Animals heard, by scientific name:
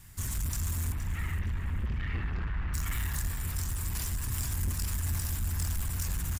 Stauroderus scalaris